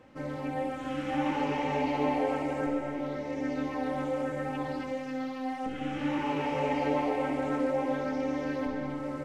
passing by
a semi religious sound with a modern small choir.Made with Ableton.